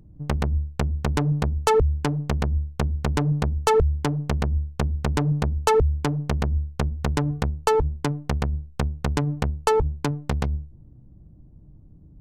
electro bass loop,
massive sound synth,